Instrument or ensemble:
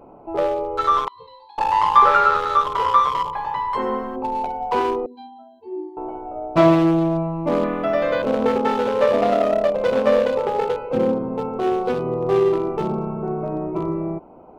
solo piano